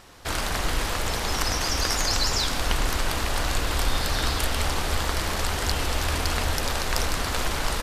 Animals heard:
Chestnut-sided Warbler, Mourning Warbler